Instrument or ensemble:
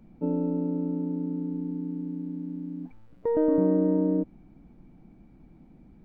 electric guitar